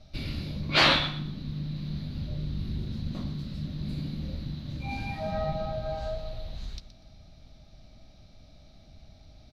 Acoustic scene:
elevator